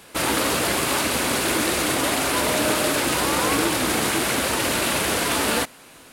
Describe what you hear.
04 Roma, Fontana di Trevi , water, crowd Selection
Roma, Fontana di Trevi , water, crowd.
27/03/2016 4:00 pm
Tascam DR-40, AB convergent.